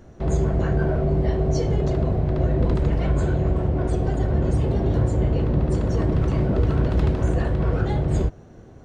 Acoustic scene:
bus